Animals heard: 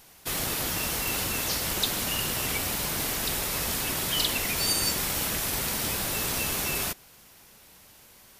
Gray-backed Camaroptera, Sulphur-breasted Bushshrike